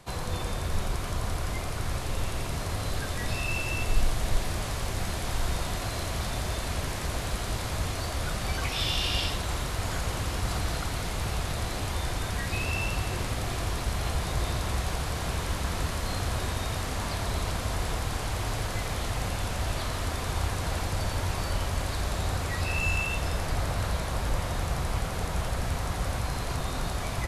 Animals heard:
Black-capped Chickadee, Red-winged Blackbird